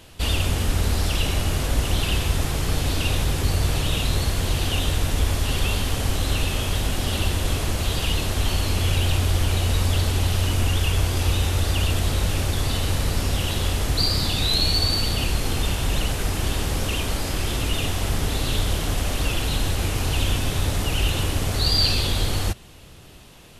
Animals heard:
Eastern Wood-Pewee, Red-eyed Vireo